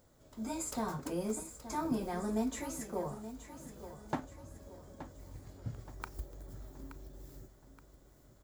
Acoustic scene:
bus